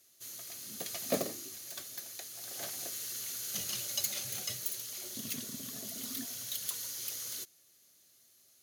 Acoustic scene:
kitchen